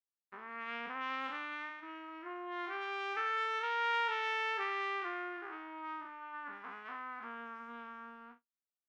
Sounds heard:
trumpet, brass instrument, musical instrument, music